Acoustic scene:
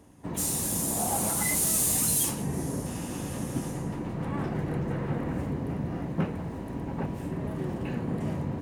bus